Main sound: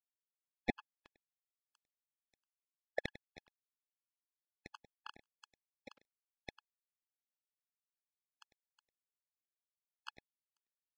waves